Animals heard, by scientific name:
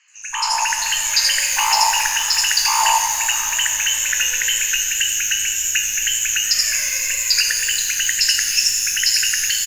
Dendropsophus nanus, Leptodactylus podicipinus, Physalaemus albonotatus, Scinax fuscovarius